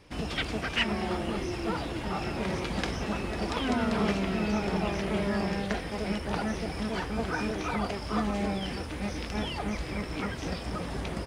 bharatpur black-necked-stork grey heron
Lots of Asian openbill Storks and Grey Herons. Recorded 11 July 2006 in Bharatpur, India on a slightly windy day.
Sennheiser MKH-415T - Sounddevices 722 - Adobe Audition (some light eq' and normalisation)
bharatpur, bird, birds, field-recording, golden-triangle, heron, india, nature, stork